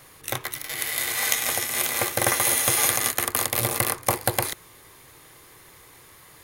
Freezer Ice Scrape Knife 13
Scraping freezer ice with a knife